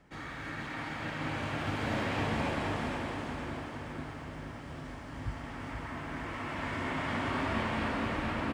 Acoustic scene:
street